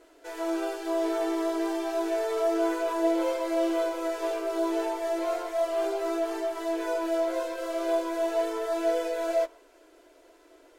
80s synth arpeggio ...
80s synth arpeggio
digital, soundscape, synth, 80s, drone, granular, evolving, analog, waldorf, multisample, multi-sample, experimental, pad, reaktor, electronic, space-pad, ambient, space, arpeggio